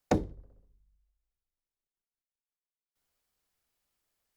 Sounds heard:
knock, wood, door, domestic sounds and home sounds